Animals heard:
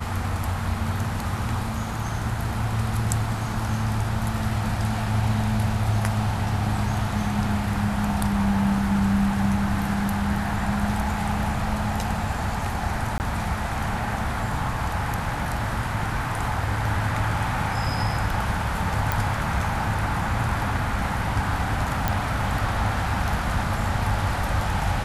unidentified bird